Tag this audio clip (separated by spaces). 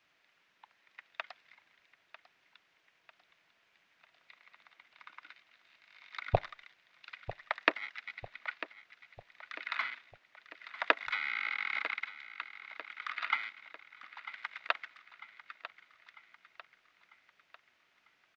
field-recording craking ice